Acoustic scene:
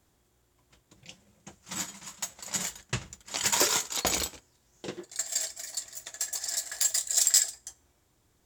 kitchen